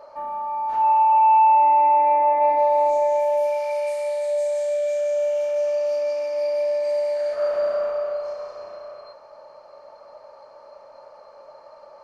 A ringing series of tones with reverb and clicks created from various synths and effects within Reason software.